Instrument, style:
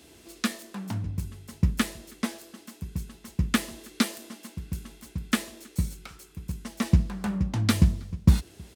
drum kit, rock